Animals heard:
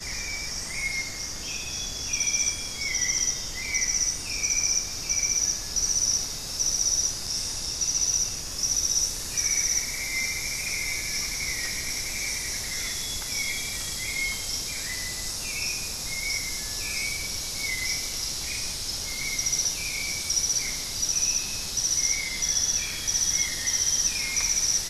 Amazonian Grosbeak, Black-faced Antthrush, Cinereous Tinamou, Cinnamon-throated Woodcreeper, Grayish Mourner, Scale-breasted Woodpecker, Spix's Guan, White-necked Thrush